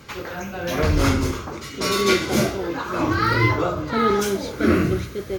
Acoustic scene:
restaurant